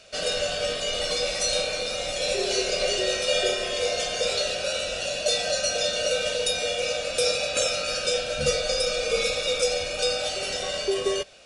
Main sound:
cow moo